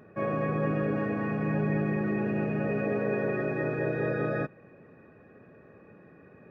Once upon a time, this was some nice chords from my Rhodes. But now it is a granular drone mess.
atmosphere, ambient, drone, rhodes